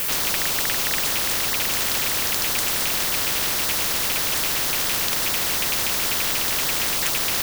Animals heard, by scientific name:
Boana bischoffi, Scinax perereca, Sphaenorhynchus surdus